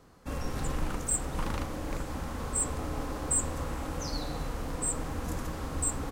20110505 pinewood.ambiance
long take of spring atmosphere with lots of birds and buzzing bees. Recorded on Canary Pine forest at the Roque Nublo mountain, Gran Canaria. PCM M10 internal mics, placed below a large bush of Chamaecytisus proliferus crowded with bees